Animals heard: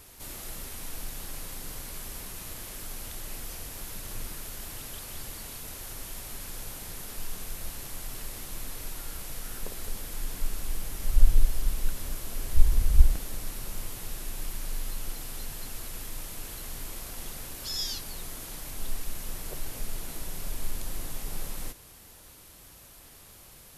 Hawaii Amakihi